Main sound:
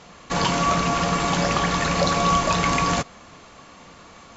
pump